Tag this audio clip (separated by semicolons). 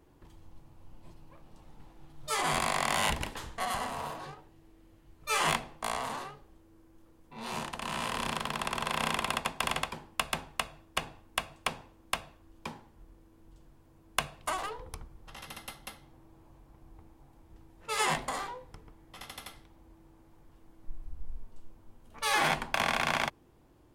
open; squeaky; closed; opening; door; closing; wooden; close; wood